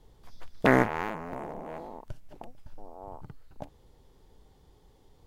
some high quality farting sounds recorded with Tascam DR-07x